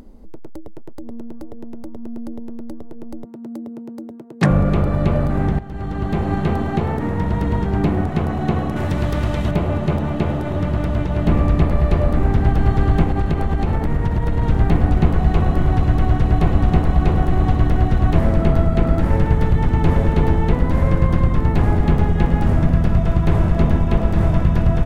Countdown (Cinematic Music)
Made 100% on LMMS Studio.
Instruments:
Strings
Drums
Bass
Choir
Flute
Pad